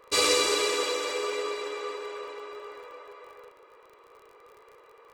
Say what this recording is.
inoe tjing - Part 3
a very nice synthetic spooky hit. made this with a reaktor ensemble.
hit, industrial, scary